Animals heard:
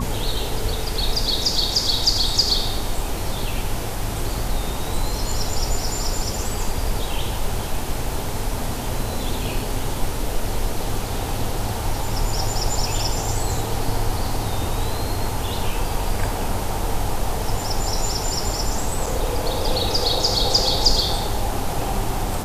Blackburnian Warbler, Eastern Wood pewee, Ovenbird, Red-eyed Vireo